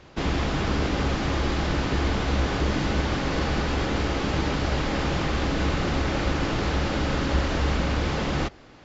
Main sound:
fan